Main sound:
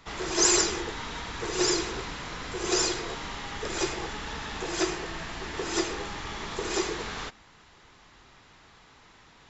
slide rail